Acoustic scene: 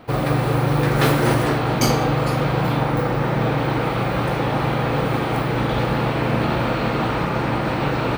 elevator